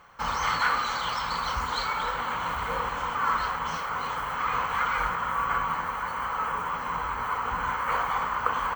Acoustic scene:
park